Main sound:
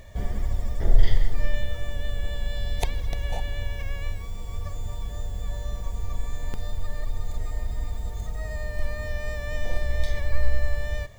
mosquito